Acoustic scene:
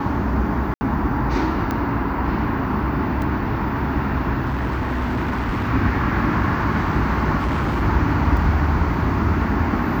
street